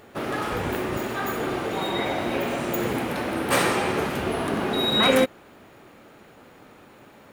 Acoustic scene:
subway station